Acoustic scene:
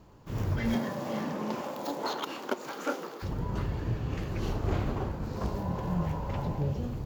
elevator